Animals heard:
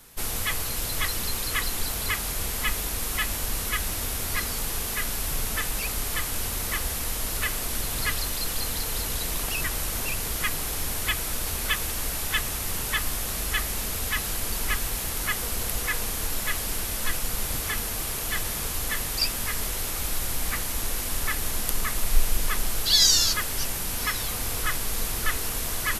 Erckel's Francolin, Hawaii Amakihi